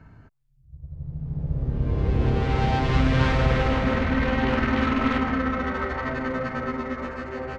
Braaam Absynth
Synthetic cinematic braaam
Braaam, Cinematic, Synth